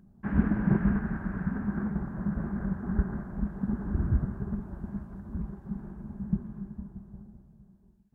A loud rumbling thunder clap, edited in audacity by amplifying the sound
thunder, weather